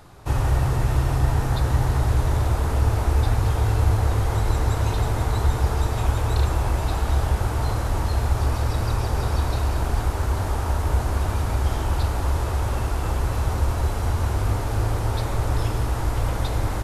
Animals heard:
Red-winged Blackbird, unidentified bird